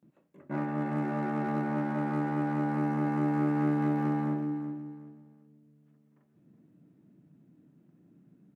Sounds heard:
bowed string instrument, musical instrument, music